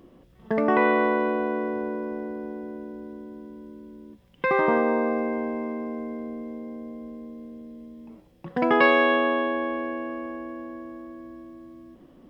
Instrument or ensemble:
electric guitar